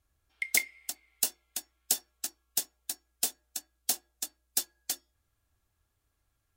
14 drum mix(8) aL
Modern Roots Reggae 14 090 Bmin A Samples